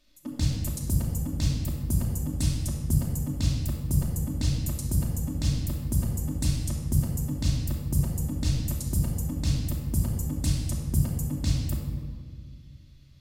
Troy's disco dance club beat
dance beat w additonal hand percussion sound mixed by Troy
dance, club, beat, disco